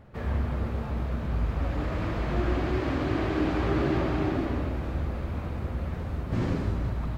A truck stopped down the block and then there was some banging around and then the truck drove away. Recorded from my bedroom window.
ambient, bang, cityscape, city, road, truck, field-recording